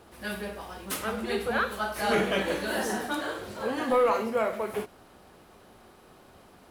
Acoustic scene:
crowded indoor